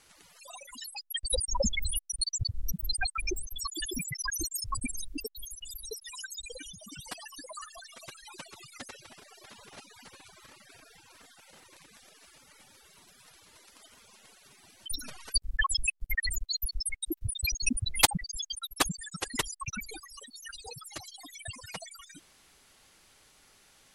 Rocket Launcher Interference
Interference caused by a BGM-109 Tomahawk land attack missile launch.